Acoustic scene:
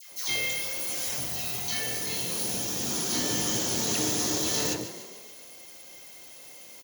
elevator